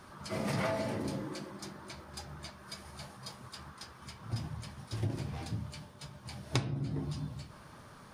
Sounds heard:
microwave